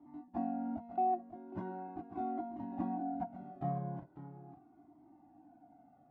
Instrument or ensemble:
acoustic guitar